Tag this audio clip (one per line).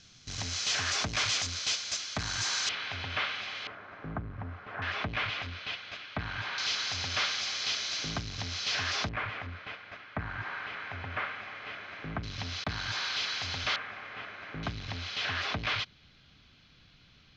beats
effected
processed